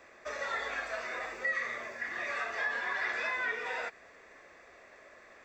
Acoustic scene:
crowded indoor